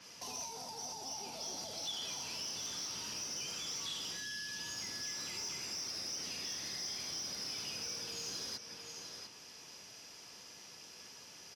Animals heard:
Black-billed Thrush, Buff-throated Saltator, Thrush-like Wren, White-winged Becard